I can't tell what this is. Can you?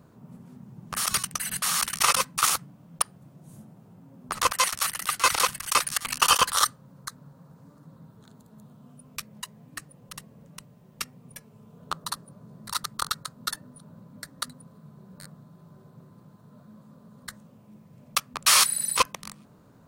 lisa crash
My Linux system crashed (first time!) and started doing some strange sounds.. it was strange because I wasn't playing music nor watching a video, maybe it's an alien transmission!
glitch, noise, recording